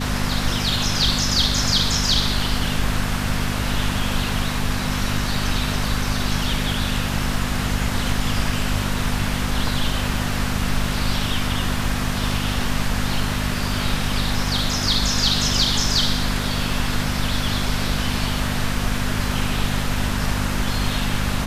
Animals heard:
Ovenbird, Red-eyed Vireo